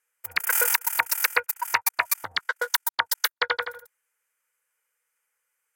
20140306 attackloop 120BPM 4 4 23rd century loop3b
This is a variation of 20140306_attackloop_120BPM_4/4_23rd_century_loop1 and is a loop created with the Waldorf Attack VST Drum Synth. The kit used was 23rd century Kit and the loop was created using Cubase 7.5. The following plugins were used to process the signal: AnarchRhythms, StepFilter, Guitar Rig 5 and iZotome Ozone 5. The different variants gradually change to more an more deep frequencies. 8 variations are labelled form a till h. Everything is at 120 bpm and measure 4/4. Enjoy!